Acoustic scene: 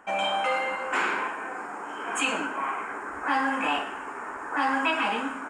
subway station